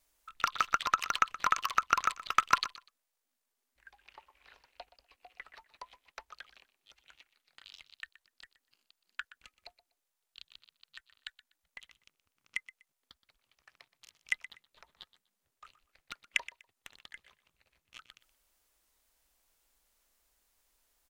Recording of a cactus being plucked and stroked by its owner. Sounds like clicks as each spine is plucked. The cactus belongs to Greg Jenkins who has been playing it for some years. It has two piezo contact mics glued to it, which were recorded to left and right channels. The file has been normalized and I edited out a few silent passages. Recorded with a Tascam US-224 into AudioMulch.
cactus, click, contact-mic, purist